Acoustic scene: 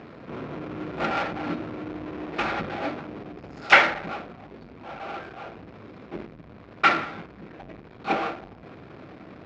kitchen